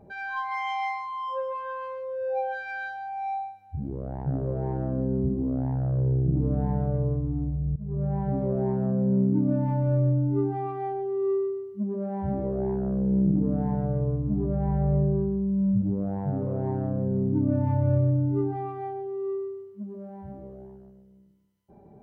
Recurving Filter Arp
ambient, Blofeld, drone, eerie, evolving, experimental, pad, soundscape, space, wave, waves